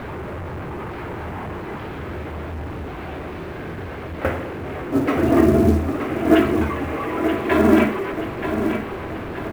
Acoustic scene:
restroom